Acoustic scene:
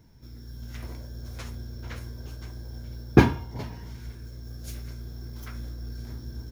kitchen